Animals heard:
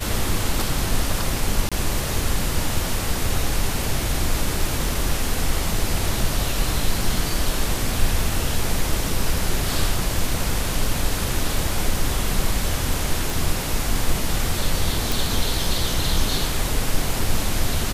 Black-throated Green Warbler, Ovenbird